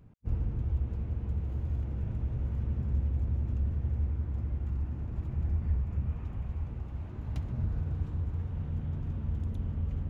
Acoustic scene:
car